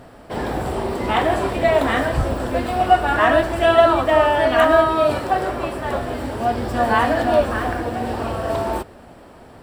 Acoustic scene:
crowded indoor